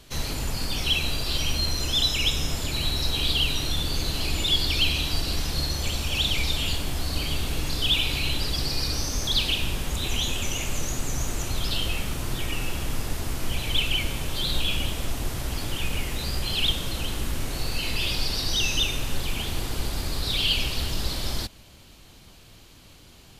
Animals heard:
Black-throated Blue Warbler, Eastern Wood pewee, Ovenbird, Pine Warbler, Red-eyed Vireo, Winter Wren